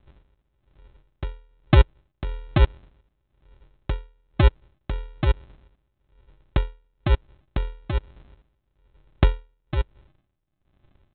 the cube bombo
They have been created with diverse software on Windows and Linux (drumboxes, synths and samplers) and processed with some FX.
bass, bassdrum, fx, loops, pack, percussion, remix, sample-pack, synths, the-cube